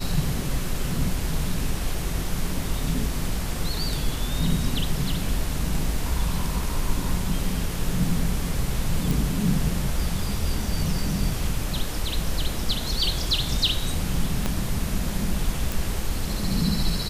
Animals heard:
Eastern Wood pewee, Ovenbird, Pine Warbler, Yellow-bellied Sapsucker, Yellow-rumped Warbler